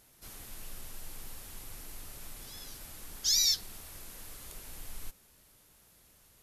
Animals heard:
Hawaii Amakihi